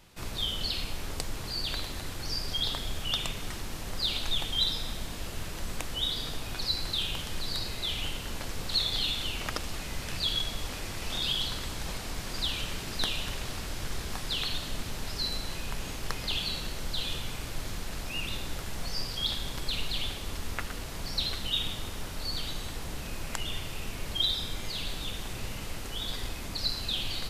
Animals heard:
Blue-headed Vireo